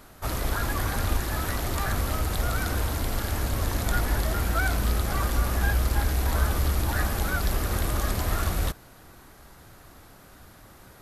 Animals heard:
unidentified bird